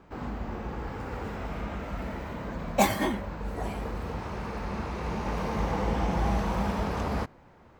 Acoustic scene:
street